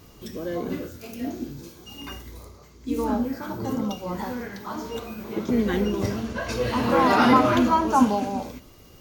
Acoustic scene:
restaurant